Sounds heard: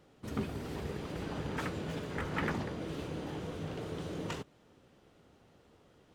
subway and metro and underground, rail transport, vehicle